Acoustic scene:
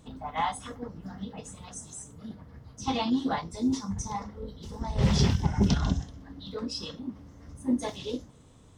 bus